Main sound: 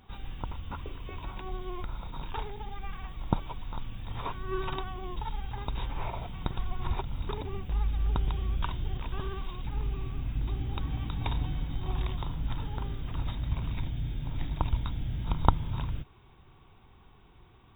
mosquito